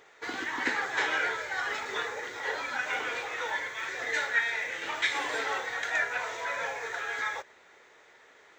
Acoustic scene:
crowded indoor